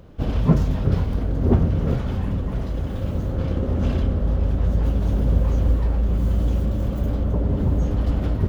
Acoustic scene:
bus